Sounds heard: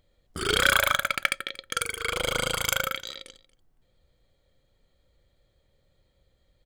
burping and eructation